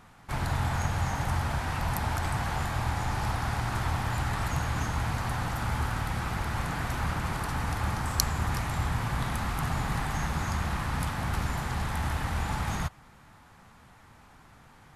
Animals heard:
unidentified bird